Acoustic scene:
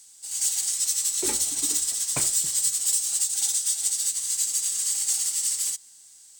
kitchen